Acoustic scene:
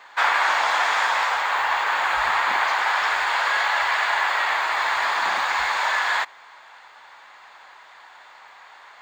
street